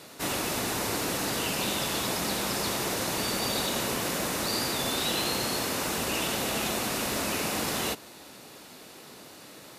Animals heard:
Black-throated Green Warbler, Eastern Wood pewee, Ovenbird, Red-eyed Vireo